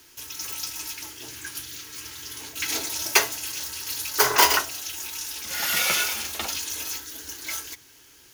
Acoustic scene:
kitchen